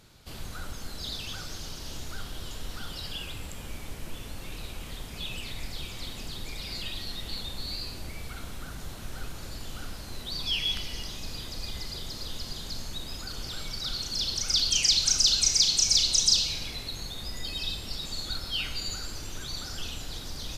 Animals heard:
American Crow, Black-and-white Warbler, Black-throated Blue Warbler, Ovenbird, Red-eyed Vireo, Rose-breasted Grosbeak, Winter Wren, Wood Thrush